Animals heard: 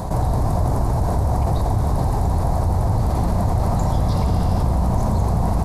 Red-winged Blackbird, unidentified bird